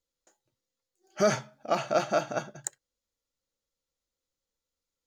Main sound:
laughter